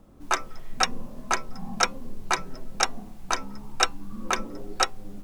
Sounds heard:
tick-tock, clock, mechanisms